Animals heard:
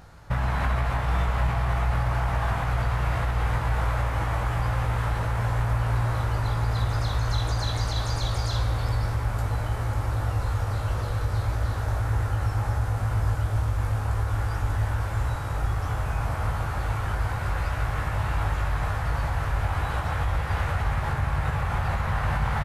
Black-capped Chickadee, Ovenbird